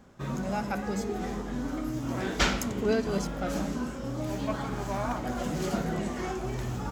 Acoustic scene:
crowded indoor